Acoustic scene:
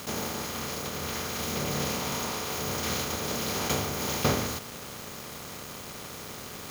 kitchen